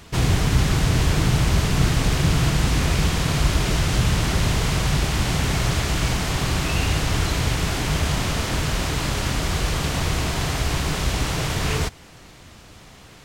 One of the thunderclaps during a thunderstorm that passed Amsterdam in the morning of the 16Th of July 2007. Recorded with an Edirol-cs15 mic. on my balcony plugged into an Edirol R09.
field-recording, rain, noise, thunderstorm, nature, thunder